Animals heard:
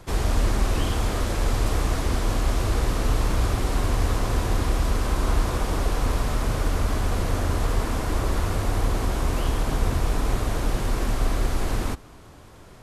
Great Crested Flycatcher